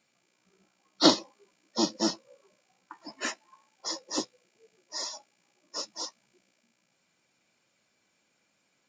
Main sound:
sniff